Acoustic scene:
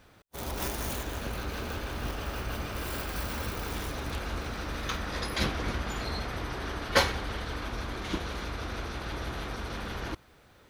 residential area